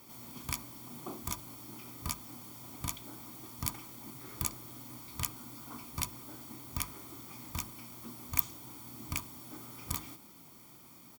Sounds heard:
drip, liquid